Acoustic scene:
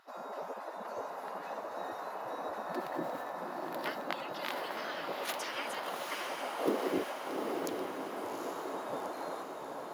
car